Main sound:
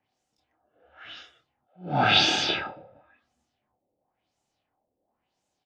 sigh